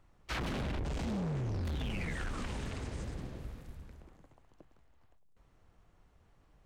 large alien structure exploding.